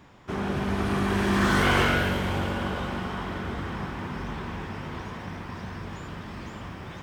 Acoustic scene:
street